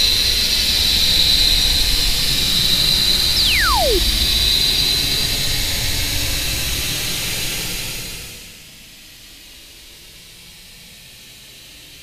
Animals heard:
Dark-eyed Junco, Ovenbird, Red-eyed Vireo, Wood Thrush